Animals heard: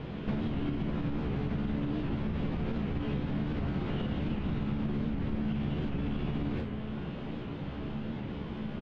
Blackburnian Warbler, Red-eyed Vireo